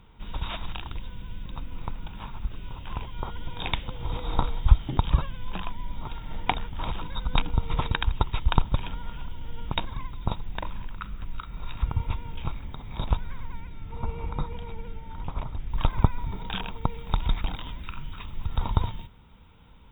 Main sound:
mosquito